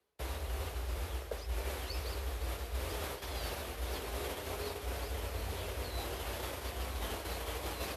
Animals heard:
Eurasian Skylark, Hawaii Amakihi, House Finch